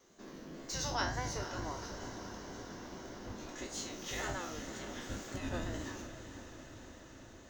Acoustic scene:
car